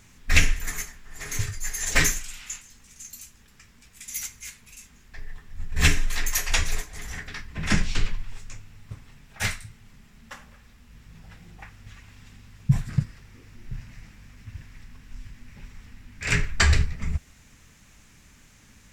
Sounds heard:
door open close, keychain